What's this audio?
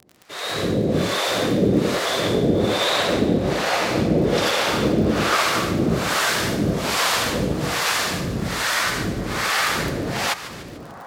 street scene 1
Two working men, passing cars in background and then tram.
field-recording, hammer, street, tram